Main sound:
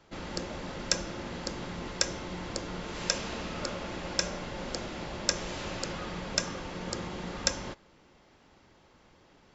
valve